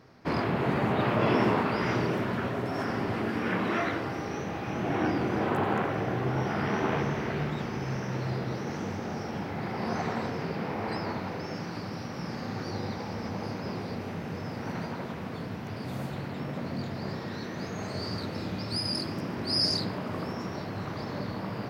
an airplane passes + Swift screeching. Senn MKH60+MKH30 into FR2LE